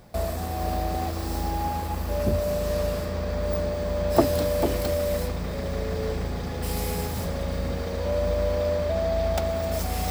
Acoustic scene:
car